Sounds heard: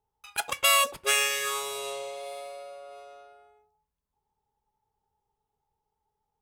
harmonica, musical instrument, music